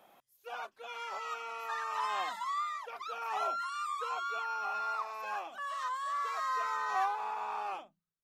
Cry for help- Collective
Group of people screaming for help.